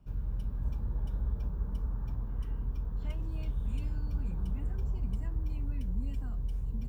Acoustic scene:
car